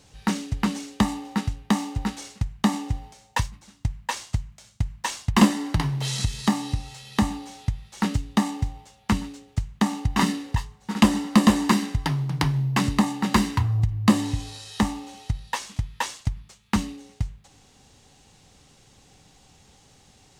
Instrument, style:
drum kit, reggae